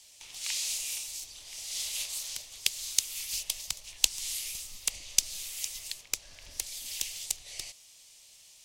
Field recordings from Sint-Laurens school in Sint-Kruis-Winkel (Belgium) and its surroundings, made by the students of 3th and 4th grade.